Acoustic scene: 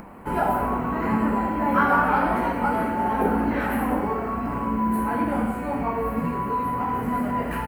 crowded indoor